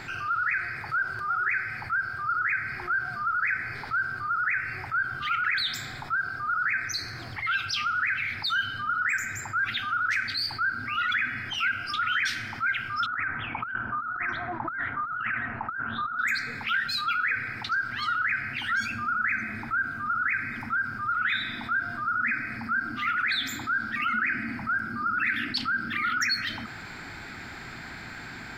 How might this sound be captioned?
Eastern Whip-poor-will Desert Natural Area 28 May 2016
Eastern Whip-poor-will, recorded 28 May 2016 in Desert Natural Area, Marlborough, Middlesex Co, Massachusetts, USA. Also heard: Gray Catbird, Eastern Towhee, American Woodcock, traffic noise, aircraft, etc.
Recorder: Fostex FR-2LE CF
Microphones: AT4022 X2 housed in a Stereo Ambient Sampling System (quasi-binaural recording)
Accessories: DSLR frame, SASS, monitoring headphones
soundscape, Eastern-whip-poor-will, field-recording, natural, bird-song, ambient-sound